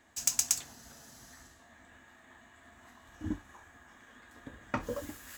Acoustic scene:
kitchen